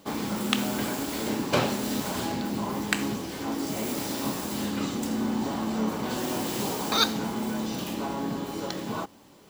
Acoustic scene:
cafe